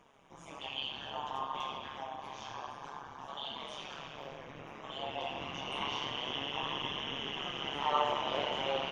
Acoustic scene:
subway station